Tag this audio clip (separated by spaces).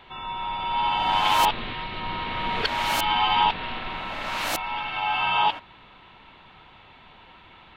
science-fiction special time transition travel